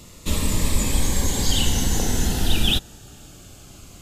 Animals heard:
Black-and-white Warbler, Red-eyed Vireo